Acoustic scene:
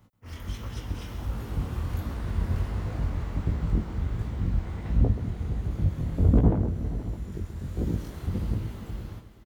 residential area